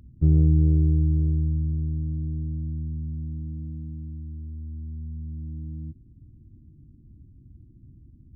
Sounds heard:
bass guitar, guitar, plucked string instrument, musical instrument, music